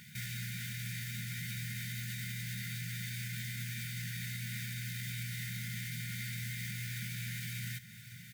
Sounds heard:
engine